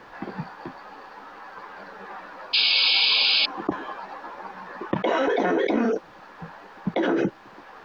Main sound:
cough